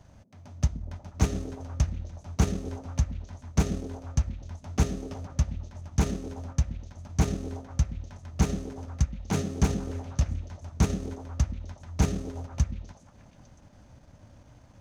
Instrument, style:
drum kit, rock